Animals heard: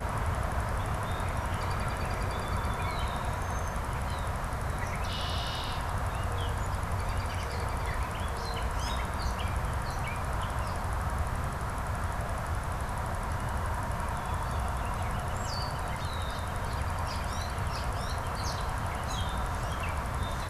American Robin, Gray Catbird, Red-winged Blackbird